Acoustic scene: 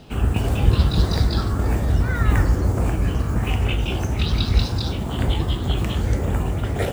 park